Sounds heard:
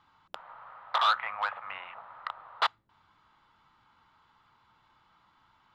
male speech and man speaking, human voice, speech